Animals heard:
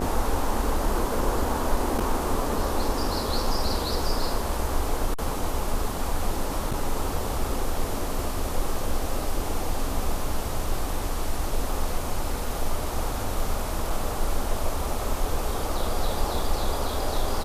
Common Yellowthroat, Ovenbird